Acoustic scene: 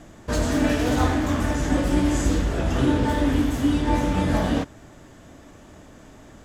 restaurant